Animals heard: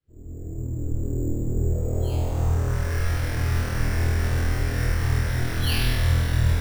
Nashville Warbler, Ovenbird, Red-eyed Vireo